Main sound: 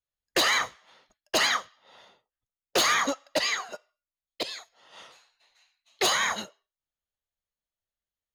cough